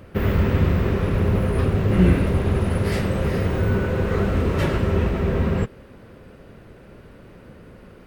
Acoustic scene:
bus